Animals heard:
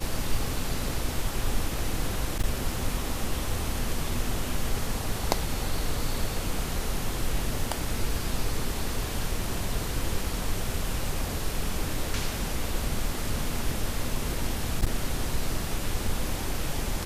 Pine Warbler